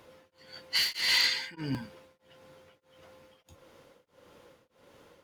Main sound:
sigh